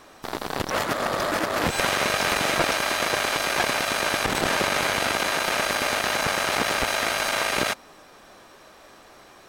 macbook sleeping mode
recorded with induction coil